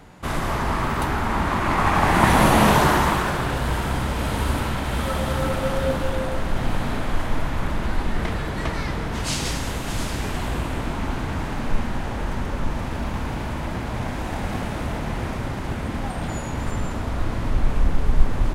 0328 Crossroads at night Naebang
Crossroads at night. Traffic and some music and people in the background.
20120624
bus, field-recording, horn, korea, motorbike, seoul, traffic